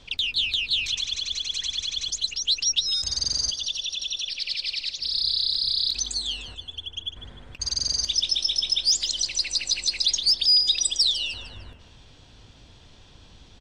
the best sound of goldfinch 1311
recording-garden, recording-home, recording, field